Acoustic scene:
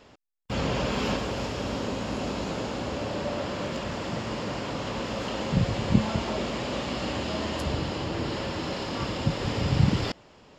street